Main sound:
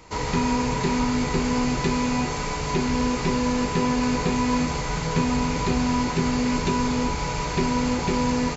slide rail